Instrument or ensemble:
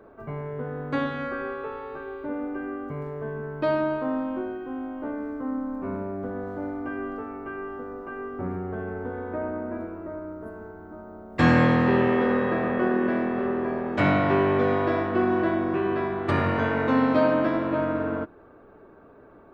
solo piano